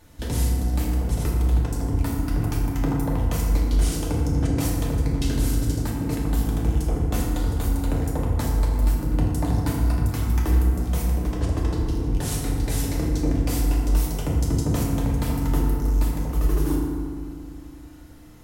nasty D'n'B loop. 189bpm.